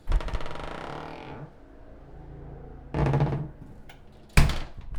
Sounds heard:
slam, door, domestic sounds and home sounds